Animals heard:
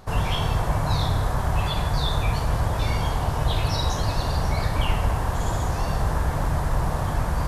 Gray Catbird